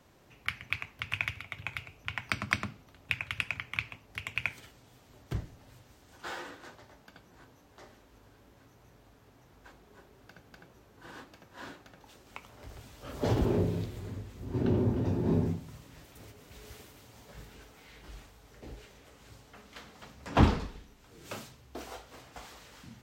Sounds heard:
footsteps, keyboard typing, window open close